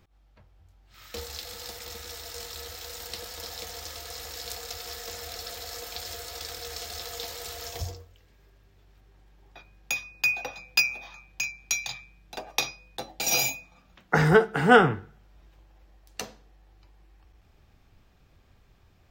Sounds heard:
cutlery dishes, light switch, running water